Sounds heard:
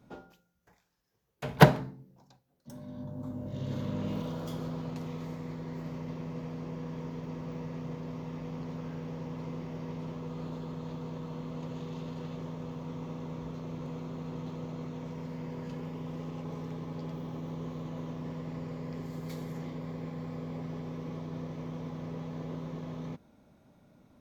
cutlery dishes, microwave